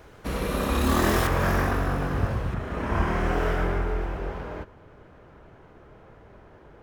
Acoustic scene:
residential area